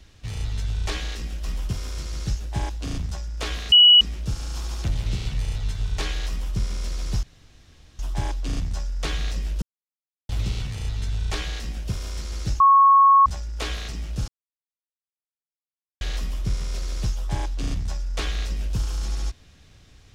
Welcome to the basment (bassline)
Played at 105BPM features a dub/horror industrial sounding experiment. Good for titles screens, or mysterious dark situations